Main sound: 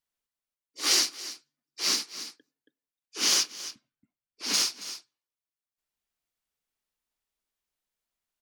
sniff